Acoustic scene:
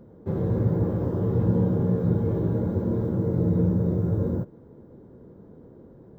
car